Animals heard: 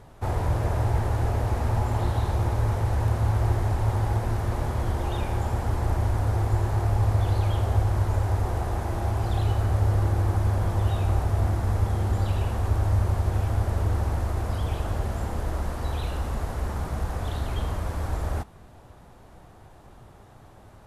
Red-eyed Vireo